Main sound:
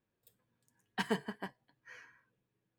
laughter